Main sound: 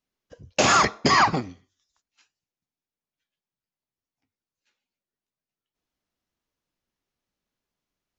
cough